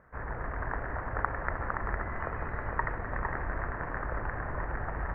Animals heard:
Black-capped Chickadee